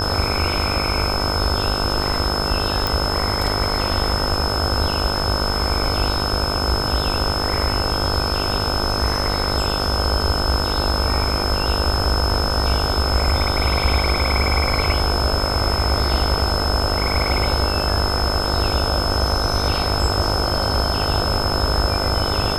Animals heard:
Red-eyed Vireo, Song Sparrow, Wood Thrush